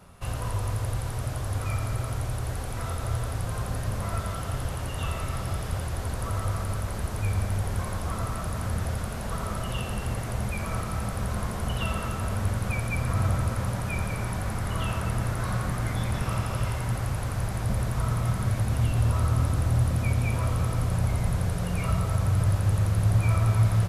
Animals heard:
Baltimore Oriole, Canada Goose